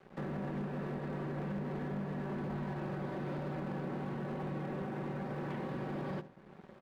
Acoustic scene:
elevator